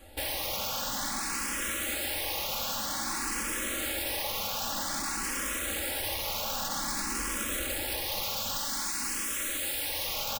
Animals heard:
Black-throated Green Warbler, Ovenbird, Red-breasted Nuthatch, Scarlet Tanager